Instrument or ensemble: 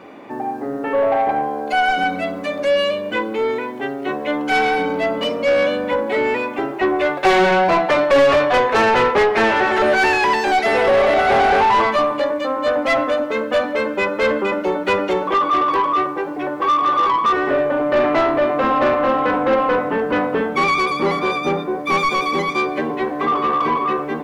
accompanied violin